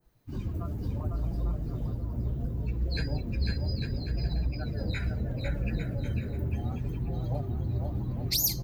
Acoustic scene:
park